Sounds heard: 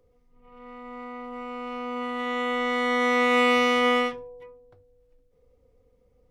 bowed string instrument, musical instrument, music